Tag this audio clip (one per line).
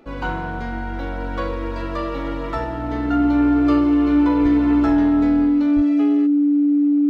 concerto
russian